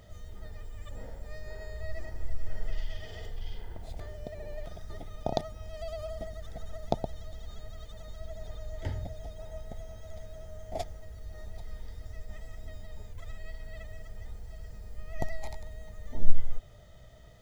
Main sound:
mosquito